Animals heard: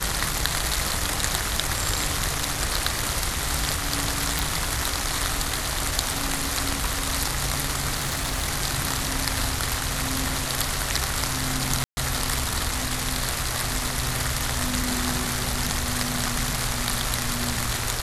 Brown Creeper